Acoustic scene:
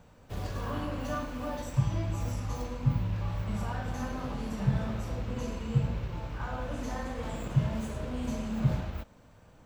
cafe